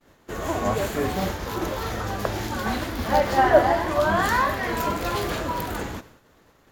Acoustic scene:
crowded indoor